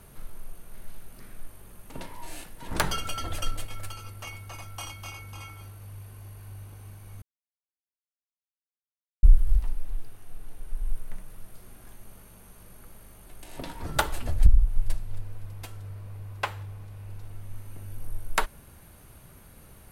Fridge Open Door
Fridge Door: various speeds of opening a Fridge door and closing
refridgerator, open, fridge, box, doors, opening